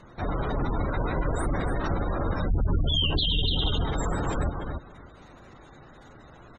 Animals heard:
Golden-faced Tyrannulet